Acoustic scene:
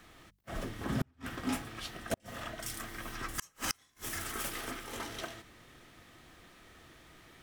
kitchen